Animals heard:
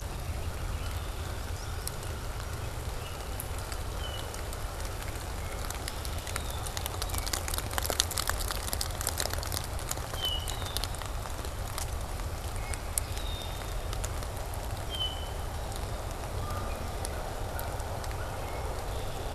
Canada Goose, Red-winged Blackbird, Solitary Sandpiper